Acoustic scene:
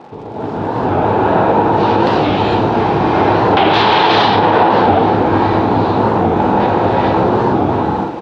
elevator